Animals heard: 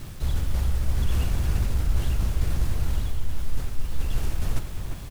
Red-eyed Vireo